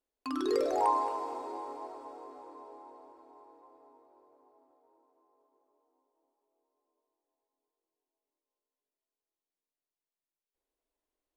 Intended particularly for RPG games with medieval themes.
You might also want to use it for contests when someone picks the correct answer or gets some achievement, or the correct answer is revealed.
I thank GAMEDRIX for the marimba pack.